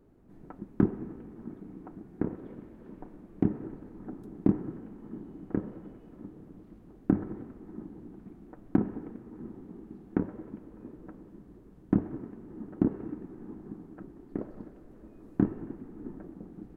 Fireworks in the distance.